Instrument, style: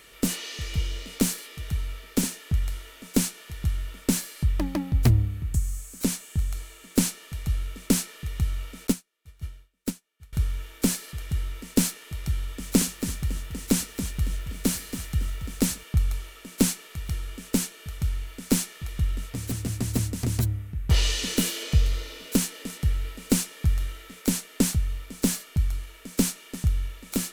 drum kit, rock